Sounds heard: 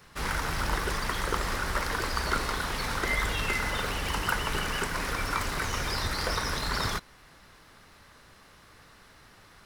rain, water